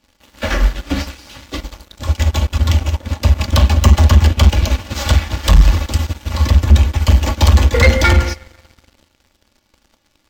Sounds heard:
keyboard typing, phone ringing